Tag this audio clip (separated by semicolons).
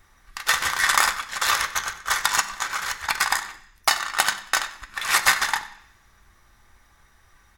CZ; Czech; Panska; screws